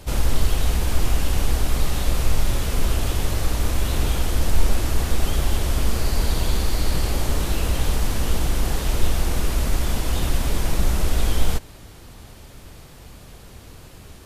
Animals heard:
Pine Warbler, Red-eyed Vireo